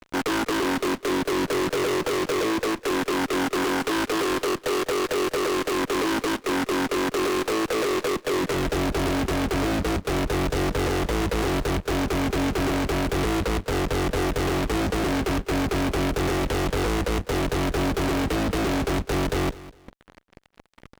let the organ do the talking (blade style)
acid like remix of let the organ do the talking, recorded in ableton with sylenth synth
808, 909, ableton, acid, bass, bassline, electronic, groove, loop, organ, remix, sylenth, synth, synthesizer, synthsizer, technobalde